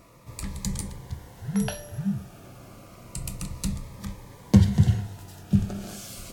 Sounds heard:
keyboard typing, phone ringing